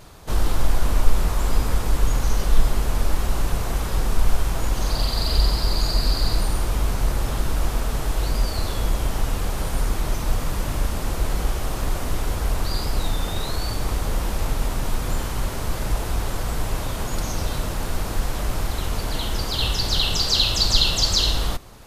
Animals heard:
Black-capped Chickadee, Eastern Wood pewee, Ovenbird, Pine Warbler